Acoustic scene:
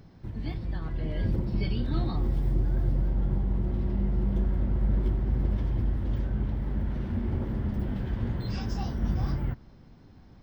bus